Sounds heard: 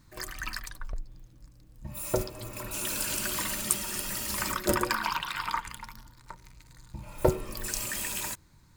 sink (filling or washing), water tap and faucet, domestic sounds and home sounds